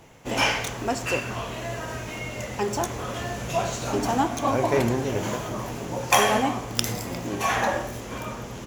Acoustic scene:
restaurant